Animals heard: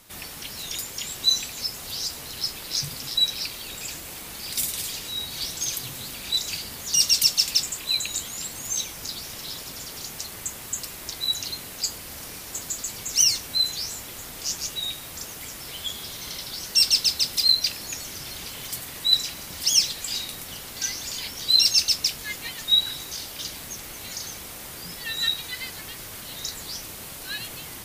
Purple Grenadier, Red-cheeked Cordonbleu, Speckled Mousebird, Tawny-flanked Prinia, Thrush Nightingale